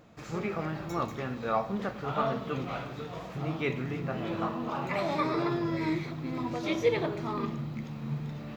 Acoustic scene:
crowded indoor